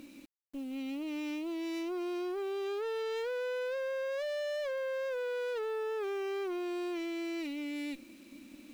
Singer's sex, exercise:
female, scales